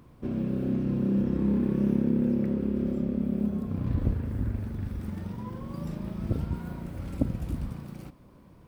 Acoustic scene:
residential area